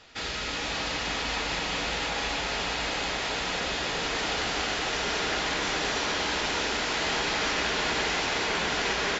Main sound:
pump